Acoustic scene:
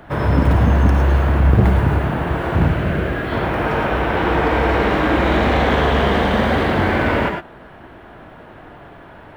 street